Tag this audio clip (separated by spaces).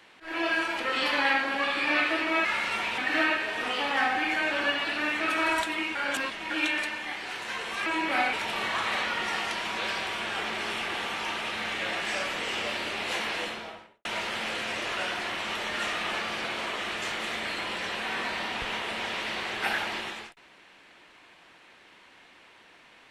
drone field-recording noise supermarket